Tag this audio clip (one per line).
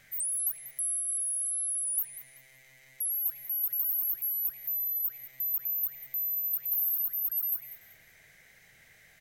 submarine
analog
telemetry
old
sine
scifi
circuits
vintage
frequencies
retro
electronic
oscillator
wave
sci-fi